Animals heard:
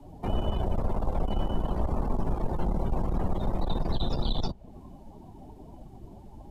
Ovenbird, Red-breasted Nuthatch